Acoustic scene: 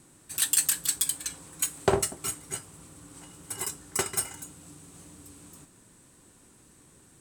kitchen